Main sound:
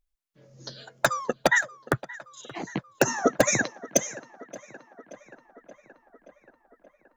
cough